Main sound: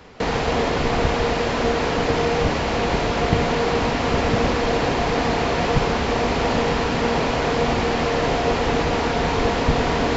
fan